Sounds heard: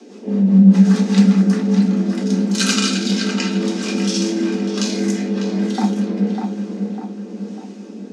chewing and mastication